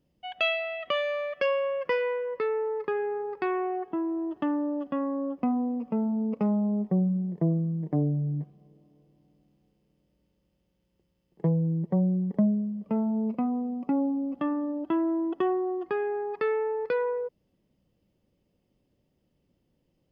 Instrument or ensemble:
electric guitar